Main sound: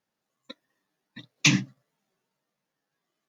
sneeze